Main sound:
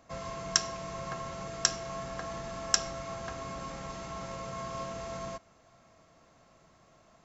valve